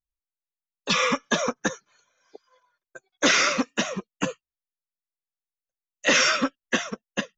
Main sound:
cough